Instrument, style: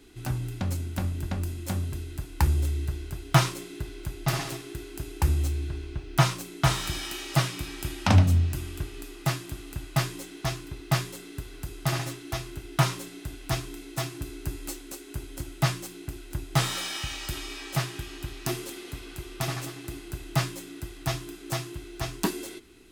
drum kit, latin